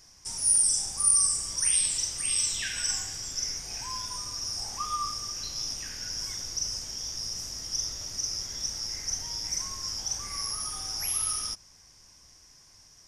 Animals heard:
Black-faced Antthrush, Gray Antbird, Screaming Piha